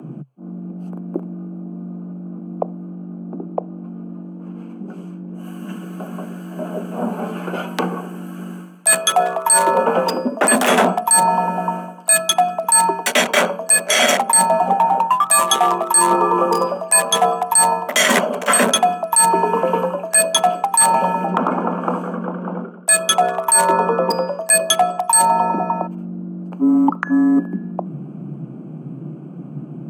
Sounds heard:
cutlery dishes, phone ringing, running water